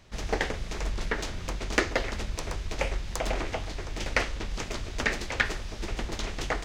Rain in Bangkok - Windows Closed
raining, raindrops, weather